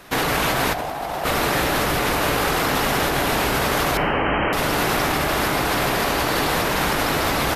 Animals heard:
American Pipit